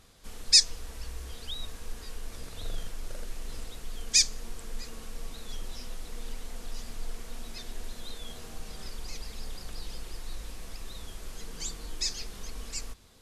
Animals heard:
Hawaii Amakihi